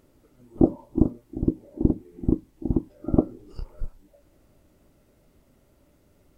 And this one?
Tapping Fingers nervously
This is me tapping my fingers nervously.
fingers, nervous, tapping